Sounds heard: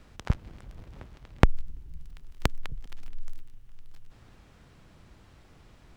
crackle